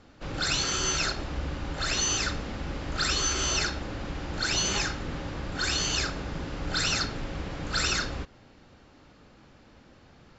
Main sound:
slide rail